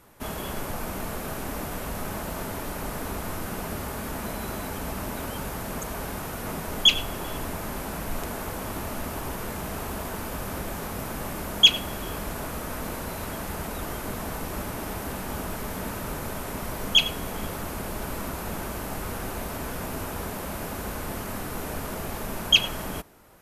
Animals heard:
Dark-eyed Junco, White-crowned Sparrow